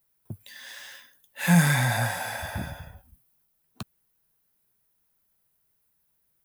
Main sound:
sigh